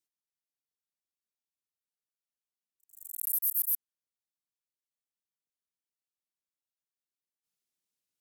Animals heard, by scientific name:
Callicrania ramburii